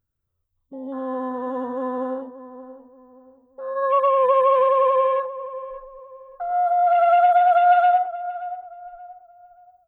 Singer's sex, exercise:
female, long tones